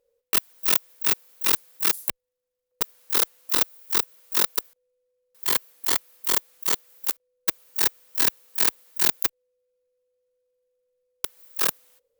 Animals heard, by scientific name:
Rhacocleis baccettii